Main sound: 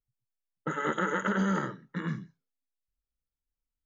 throat clearing